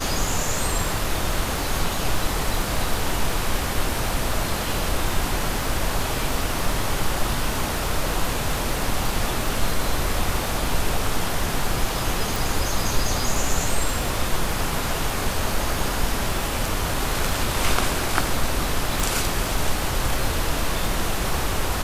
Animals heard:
Blackburnian Warbler